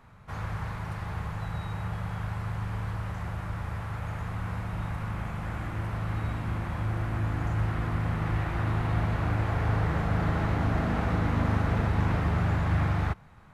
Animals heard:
Black-capped Chickadee